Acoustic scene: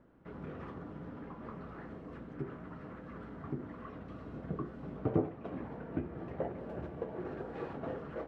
kitchen